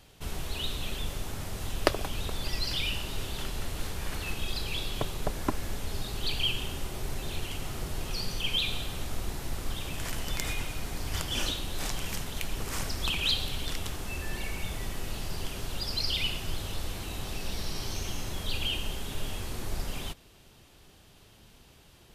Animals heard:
Black-throated Blue Warbler, Red-eyed Vireo, Wood Thrush